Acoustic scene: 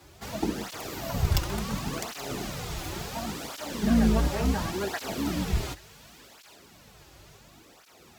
park